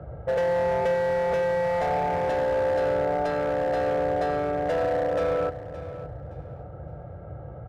TIG New Wave 125 MGuitar A
From a song in an upcoming release for Noise Collector's net label. I put them together in FL. Hope these are helpful, especialy the drum solo and breaks!
track, lead, new-wave, guitar, loop, 125bpm, acoustic, realistic